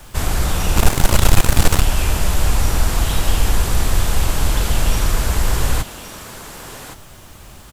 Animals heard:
Red-eyed Vireo